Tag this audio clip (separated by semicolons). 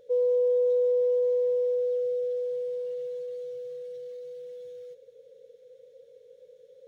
single; single-notes; distorted; distortion; guitar; strings